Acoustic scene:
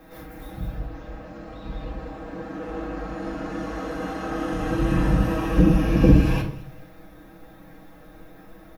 street